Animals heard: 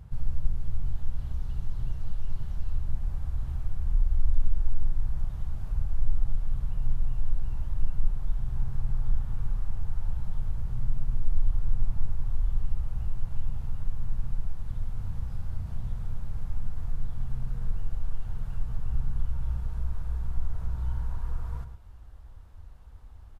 Ovenbird, Tufted Titmouse